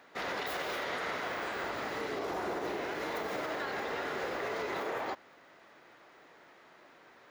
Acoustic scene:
crowded indoor